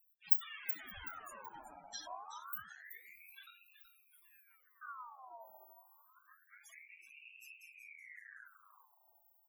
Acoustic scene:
elevator